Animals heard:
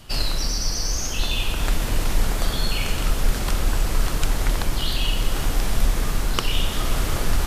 Black-throated Blue Warbler, Red-eyed Vireo